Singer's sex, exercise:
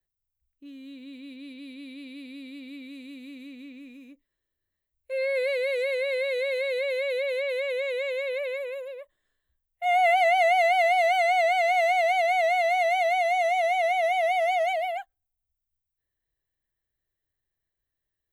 female, long tones